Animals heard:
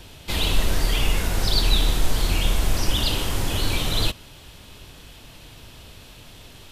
Red-eyed Vireo, Rose-breasted Grosbeak